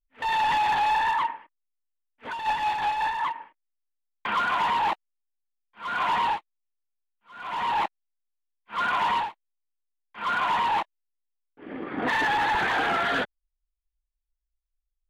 Car applying breaks at high speed. 11 Sounds. If you can make a million bucks off it, awesome!
brakes, breaks, car, engine, rev, revving, screech, screeching, stop